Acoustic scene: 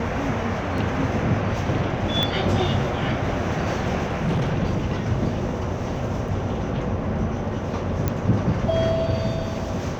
bus